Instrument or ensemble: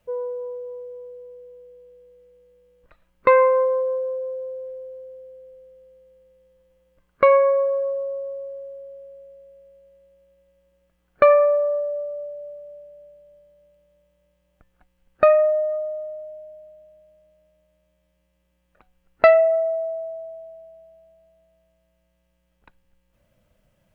electric guitar